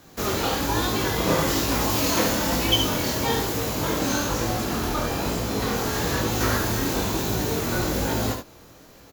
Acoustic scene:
restaurant